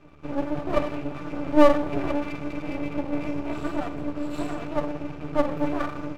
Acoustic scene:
restaurant